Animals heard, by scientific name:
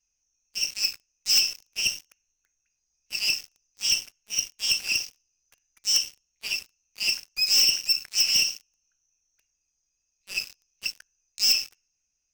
Dendropsophus minutus, Leptodactylus podicipinus